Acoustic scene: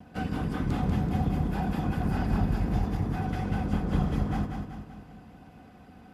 car